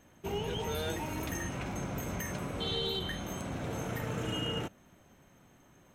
India, streets of Agra city. The recording was done a few hundred metres away from the Taj Mahal where the usual traffic is prohibited. You hear horses, children, unusually low traffic and pedestrians.